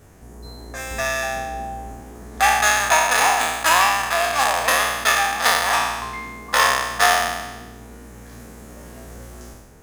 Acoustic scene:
kitchen